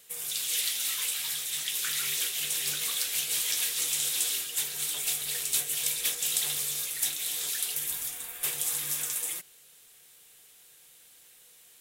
Shower hose
Bathtub being sprayed with water through hose, stereo panning makes it feel like the microphone is in the water.
shower, splash, water, flush, hose